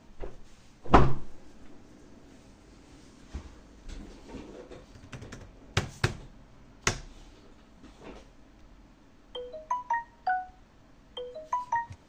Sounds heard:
keyboard typing, phone ringing, window open close